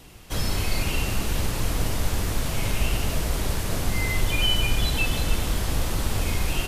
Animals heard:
American Robin, Hermit Thrush